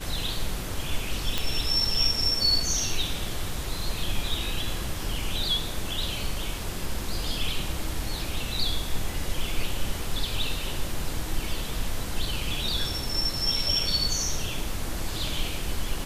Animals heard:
Black-throated Green Warbler, Blue-headed Vireo, Eastern Wood pewee, Red-eyed Vireo